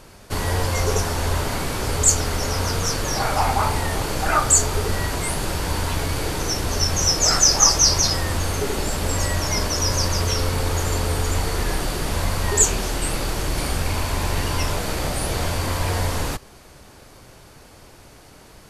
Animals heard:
Slate-throated Redstart